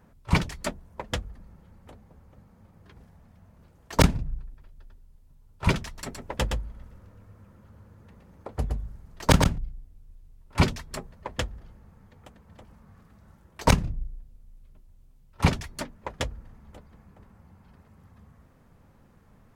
Clip featuring a Mercedes-Benz 190E-16V driver's door being opened and closed. Recorded with a Rode NT1a in the passenger seat, where a listener's head would be.
benz, dyno, door, dynamometer, vehicle, slam, vroom, car, engine, mercedes